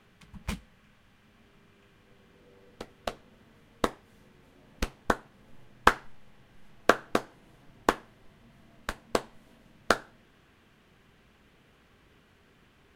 Clapping hands
Rhytmic clapping of hands
Recorded with Zoom H1 with rycote windscreen
Manual level
LoCut OFF
claps, group, hand, smack